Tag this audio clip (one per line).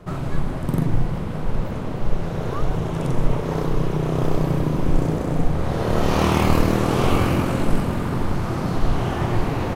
city
street
jakarta
field-recording
indonesia
traffic